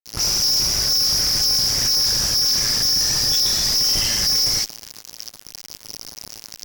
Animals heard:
Cinnamon-rumped Foliage-gleaner, Dusky-throated Antshrike, Gray Antbird, Ringed Antpipit